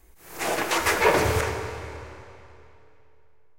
DarkFX#110 SoundSmith
A dark organic mechanical sound created from original recordings. Enjoy!!
horror, machine, mechanical, organic, robot, scary, sudden, surprise